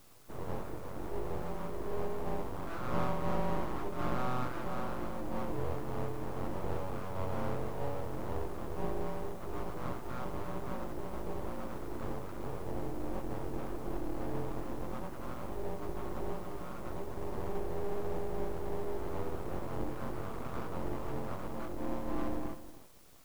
a pitched down recording of distant fire-trucks, that actually sounds like a minimalistic composition. other then pitching (without time correction) there were no additional effects used or any editing/layering done. I really like the occasional birds that the microphones captured, and how they sound pitched-down together with the sirens.
KM201-> ULN-2-> DSP.